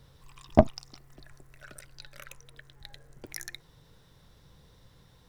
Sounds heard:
fill (with liquid), glass, liquid